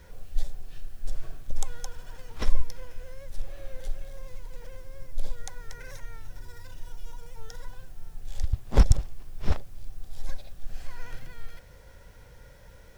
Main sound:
mosquito